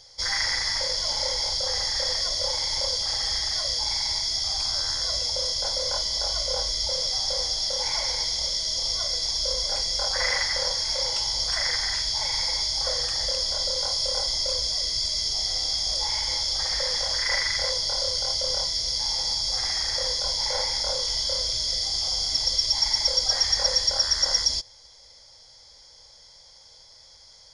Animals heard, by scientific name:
Boana albopunctata, Boana lundii, Physalaemus cuvieri